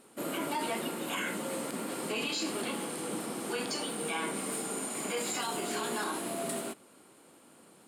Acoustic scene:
subway